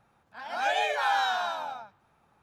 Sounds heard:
cheering, human group actions